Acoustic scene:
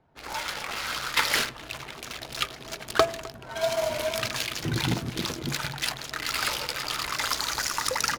kitchen